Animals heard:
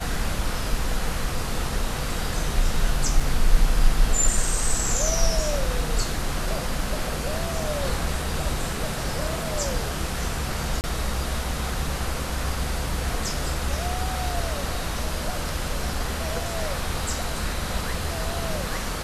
Rufous-tailed Hummingbird